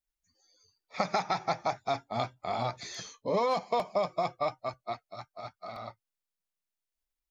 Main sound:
laughter